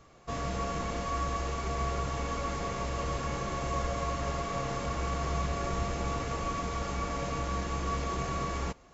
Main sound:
fan